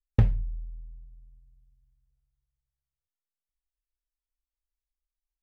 Bass Drum Hit 1
A bass drum hit with a mallet. Recorded with an AT2020 through a fast track. Edited in Ableton.
kick, percussion